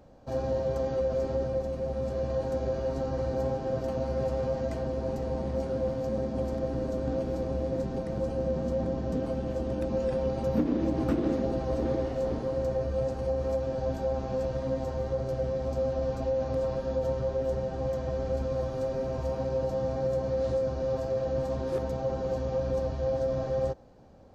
mod organ improvisation
Coffee break at Funkhaus, doing stuff on modded organ
ableton, coffeebreak, funkhaus, improvisation, loop2017, modding, organ